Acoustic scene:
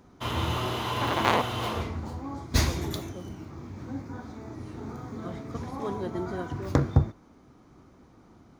cafe